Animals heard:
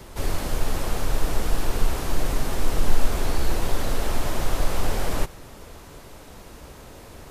Eastern Wood pewee